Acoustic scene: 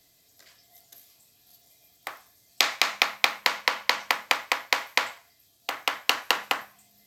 kitchen